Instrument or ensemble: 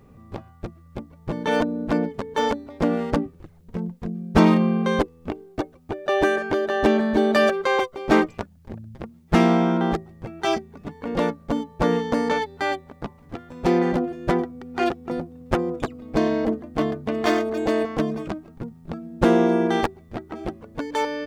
acoustic guitar